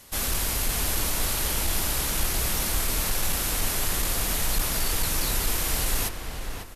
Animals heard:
Eurasian Skylark